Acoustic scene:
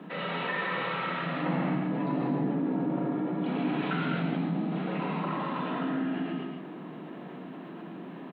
kitchen